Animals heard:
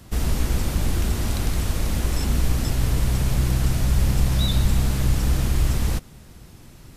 Blue-headed Vireo